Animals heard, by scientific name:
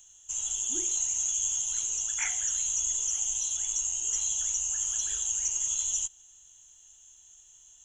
Boana raniceps, Leptodactylus labyrinthicus